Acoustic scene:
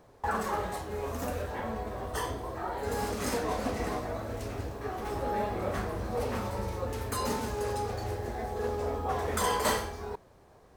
cafe